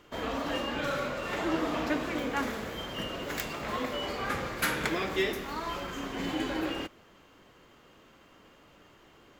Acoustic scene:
subway station